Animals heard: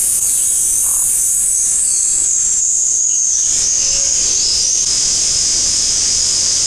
Buff-throated Saltator, Gray-fronted Dove, Plumbeous Antbird